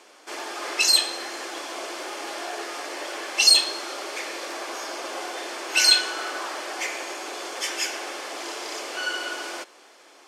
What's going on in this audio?
High-pitched calls from a Black-necked Aracari, with other birds including a toucan in the background. Recorded with a Zoom H2.